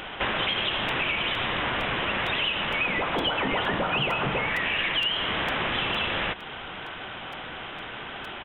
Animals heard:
Black-and-white Warbler, Black-throated Green Warbler, Red-eyed Vireo, Rose-breasted Grosbeak